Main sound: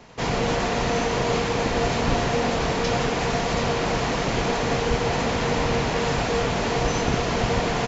fan